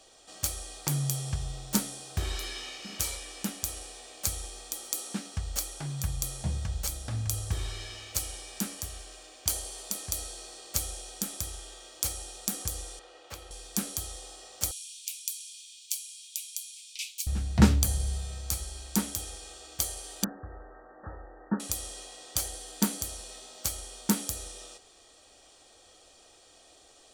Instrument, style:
drum kit, jazz